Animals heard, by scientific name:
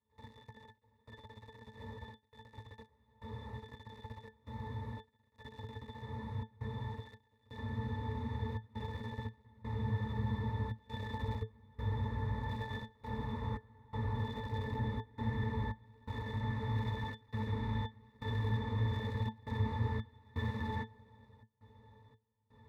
Sorapagus catalaunicus